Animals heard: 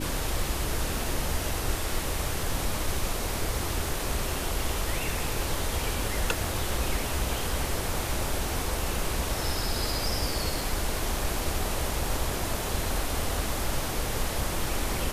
Black-headed Grosbeak, Orange-crowned Warbler